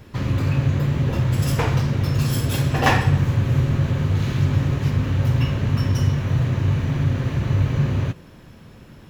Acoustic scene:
restaurant